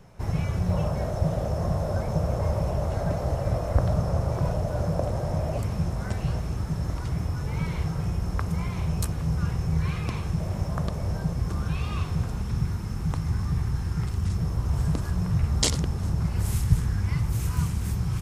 newyears party3
A party in the distance and fireworks and firecrackers recorded with Olympus DS-40 and unedited except to convert them to uploadable format.
fireworks, new, years